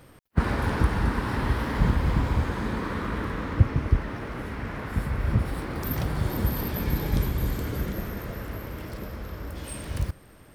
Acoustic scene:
street